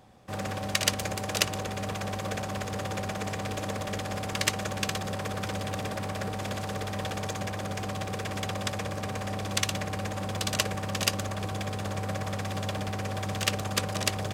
Eumig MARK501 8mm Film Projector
After the projector is switched on, it runs for a while until the film rolls off the reel and then it is switched off again. The projector has a rattling sound from time to time and the motor is also clearly audible.
Recorded with: Røde NTG3B and AKG C480 in XY formation (approximately 17 cm apart). This sound is completely unprocessed.
film, projector, rattle, 8mm, rattling, motor, machine